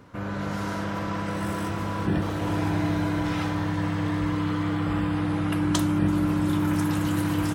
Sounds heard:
microwave, running water